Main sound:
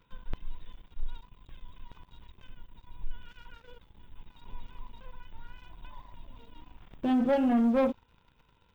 mosquito